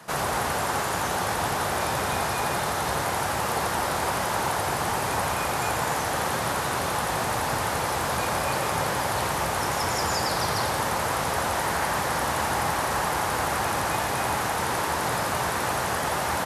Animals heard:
unidentified bird